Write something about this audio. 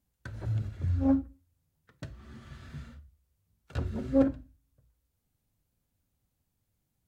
Pushing Pulling Chair Table Wooden Furniture Across Floor Squeak Pack
Chair, Concrete, Dining-Room, Domestic, Foley, Furniture, Hard, House, Kitchen, Lounge, Moving, Pulling, Push, Pushing, Slide, Squeak, Tug, Wooden, Wooden-Chair, Wooden-Table